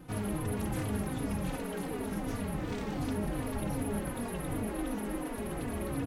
Recorded during Musical Fountains Show at Versailles palace (by night).
Music playing in background.